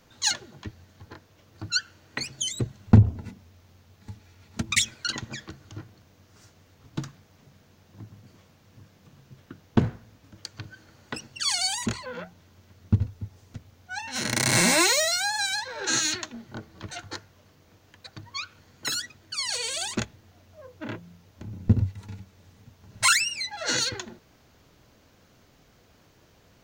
Kitchen cabinet door squeak and slam